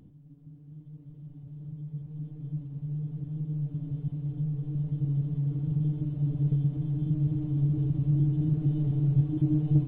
distorted Hum
A deep progressive low tone distorted and broken up with buzzy tones
build-up, buzzy, deep, Distorted, hum, low